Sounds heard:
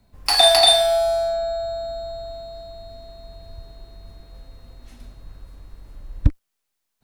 doorbell, door, domestic sounds and home sounds, alarm